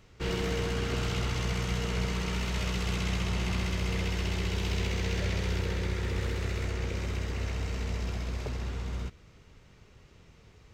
Ambient noise of construction site machines and trucks